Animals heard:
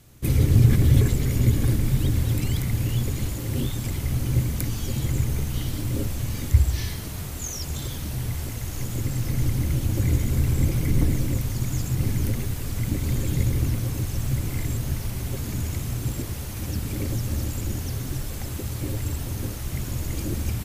Blacksmith Lapwing, Egyptian Goose, Western Yellow Wagtail